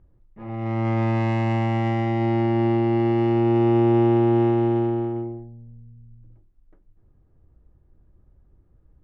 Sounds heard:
bowed string instrument, musical instrument, music